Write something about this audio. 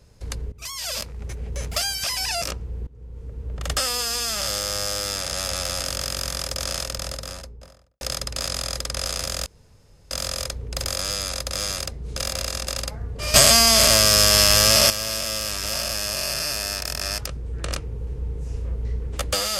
squeaky chair octave whale
An office chair squeaking spontaneously into a Sony microphone and a DS-40 recorder in a small-medium office early in the morning.